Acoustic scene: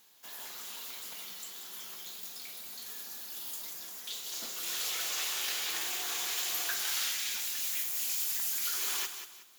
restroom